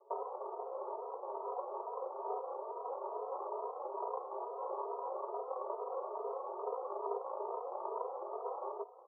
Second recording of the shower sound. This time played and recorded in an old stone house's bathroom in Girona, Spain. Played through a couple of studio monitors and recorded with a minidisc and a stereo microphone on october 16th 2006.
shower, experiment, shower-in-the-shower, bathroom, flickr